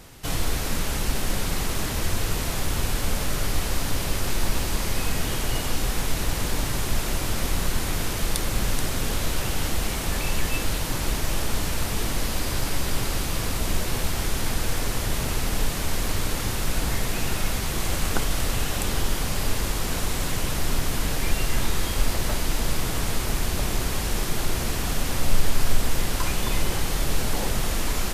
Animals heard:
Black-and-white Warbler, Dark-eyed Junco, Hermit Thrush, Swainson's Thrush